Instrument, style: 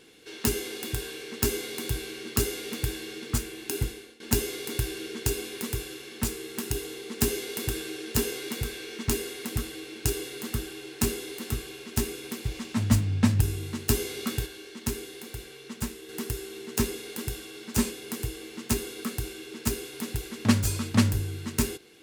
drum kit, rock